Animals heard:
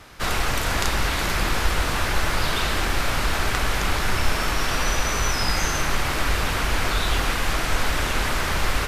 Black-throated Green Warbler, Red-eyed Vireo